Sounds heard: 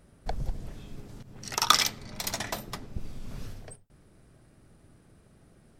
coin (dropping), domestic sounds and home sounds